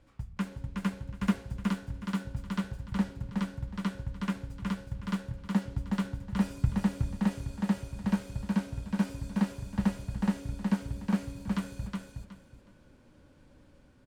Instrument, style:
drum kit, punk